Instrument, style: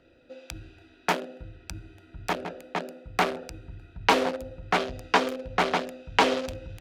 drum kit, rock